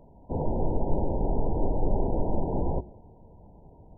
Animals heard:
Ovenbird, Wood Thrush